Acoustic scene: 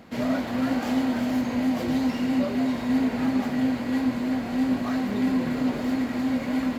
cafe